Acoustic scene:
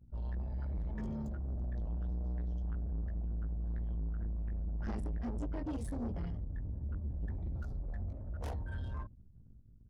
car